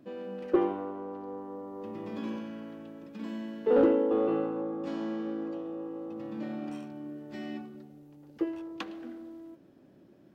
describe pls
guitar-tuning
tuning guitar by piano
guitar, piano, tuning